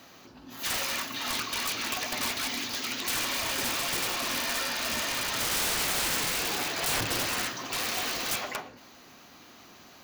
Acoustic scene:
kitchen